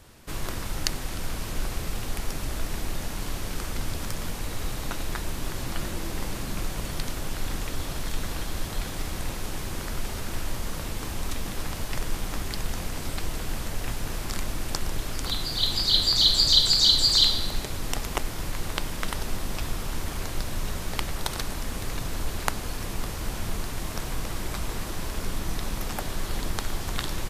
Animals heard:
Ovenbird